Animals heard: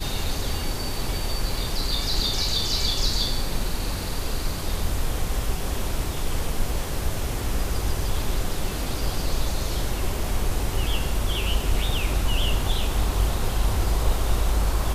Chestnut-sided Warbler, Ovenbird, Pine Warbler, Scarlet Tanager, White-throated Sparrow